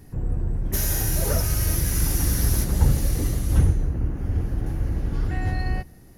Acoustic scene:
bus